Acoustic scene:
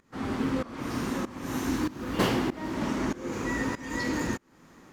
subway station